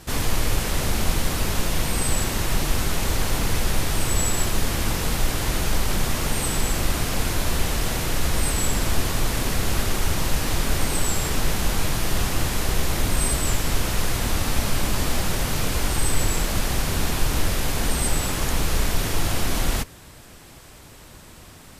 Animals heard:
Golden-crowned Kinglet